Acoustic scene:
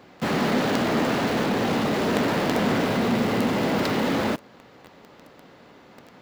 subway station